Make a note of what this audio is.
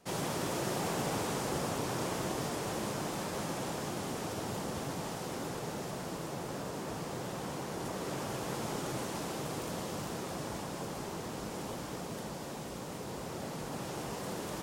wind through trees.